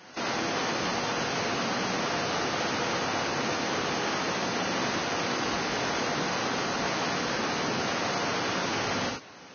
Between Two Rapids
This is a recording between two rapid sections of the creek, with the recorder pointed right in the middle of the water. It's noisier than some of the others in this pack. Zoom H4N.
nature, water, rocks, campsite, outdoors, creek, flow, ambience, calm, light